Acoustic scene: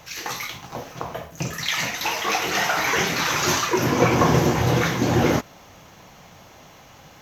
restroom